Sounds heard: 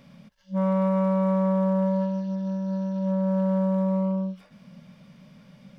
wind instrument and woodwind instrument, musical instrument, music